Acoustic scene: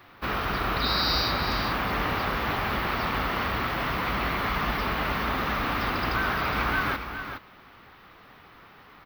park